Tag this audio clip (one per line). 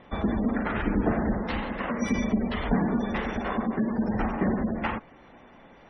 percussive
street
conversation
city
ambient
spanish
madrid
walking
voice